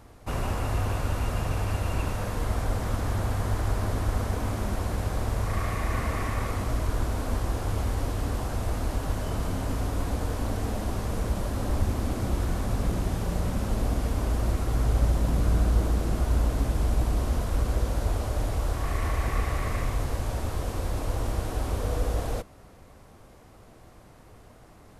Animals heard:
unidentified bird